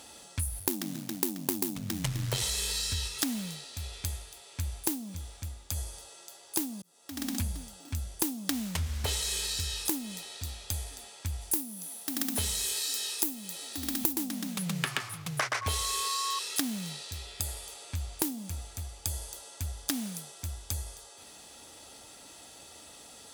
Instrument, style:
drum kit, blues